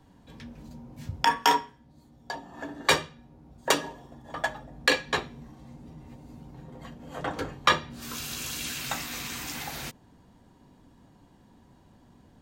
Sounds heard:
cutlery dishes, running water